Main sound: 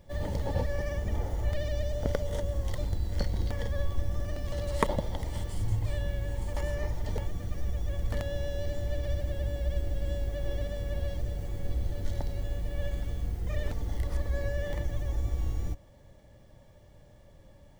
mosquito